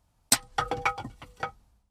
Falling logs in a woodshed 06
Falling logs in a woodshed
Recorded with digital recorder and processed with Audacity